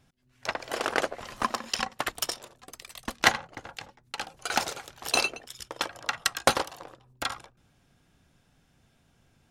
Wooden Tray Misc Objects Falling Onto It; 1
Misc object being dropped onto a wooden tray.
plank, dropping, falling, drop, misc, wooden, crashing, wood, dropped, tossing, blocks